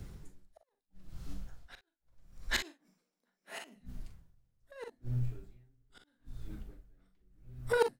A happy expression.
surprise, foley, female